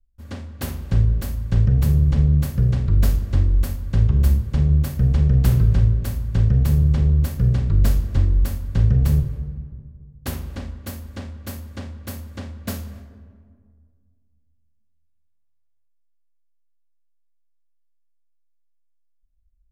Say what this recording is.
Harambe, The Bush Kangaroostart
An introduction to a jazz song I have been working on. It has a clear drum and double bass part on the start. Made in a program called musescore
Beat, song, Drums, Tom, Jazz, Bass, Guitar